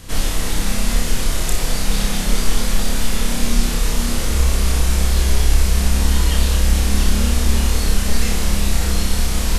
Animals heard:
Chinese Hwamei, Hawaii Amakihi, Warbling White-eye